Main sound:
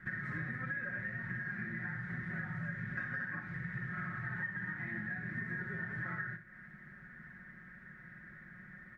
speech